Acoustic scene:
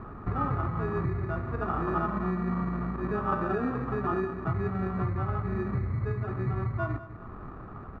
cafe